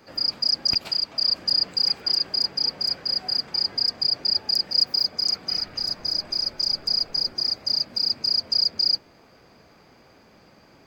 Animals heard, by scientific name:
Gryllus bimaculatus